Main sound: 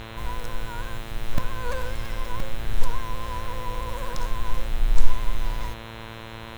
mosquito